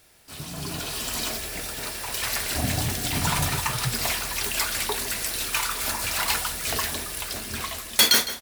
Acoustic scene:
kitchen